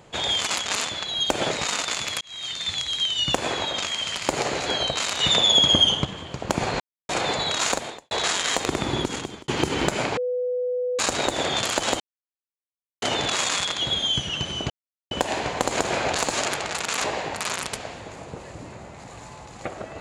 Here is a firework show sound effect. Recorded on July 4th 2020.
Enjoy!